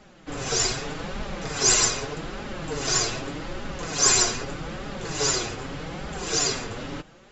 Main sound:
slide rail